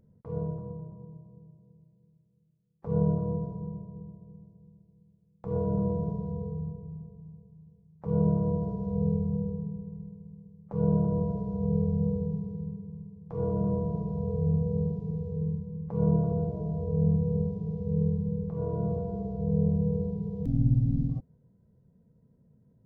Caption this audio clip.
pad 009 deepspace hammered acoustics
deep pad sounds based on mallet sounds, physical modelling